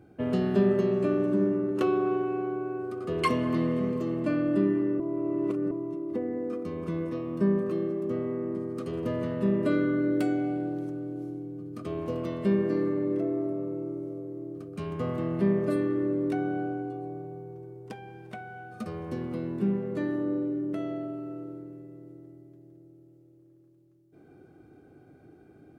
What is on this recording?
Guitar Arpeggios - Star splendor
For my fairytale "Melody and the enchanted voice" I invented this sound to describe the beginning of the night and the stars that light up. It was recorded in a studio in 2010. I was playing on my classical guitar.
acoustic, arpeggios, chord, ethereal, firmament, flageolets, guitar, night, shining, splendor, stars